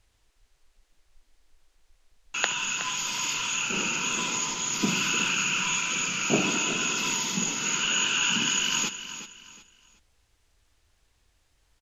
Golden Retriever "Bud" barks at nighttime fireworks
My Golden Retriever Bud, barks at fireworks on the 4th of July, 2015 (about 10:45pm).
Recorded in Southeast U.S.